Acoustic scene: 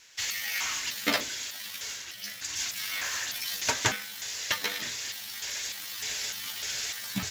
kitchen